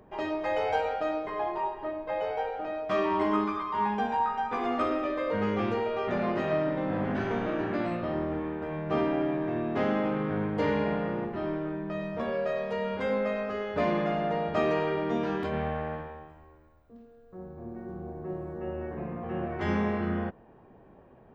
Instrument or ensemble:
solo piano